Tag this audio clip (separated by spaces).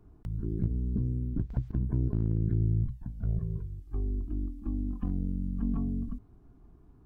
Groove Music